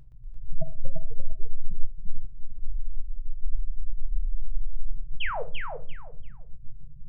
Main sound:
mosquito